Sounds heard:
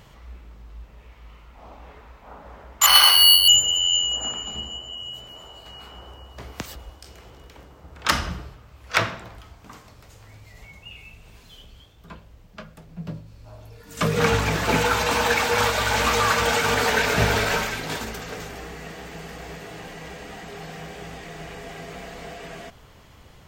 bell ringing, door open close, footsteps, toilet flushing, window open close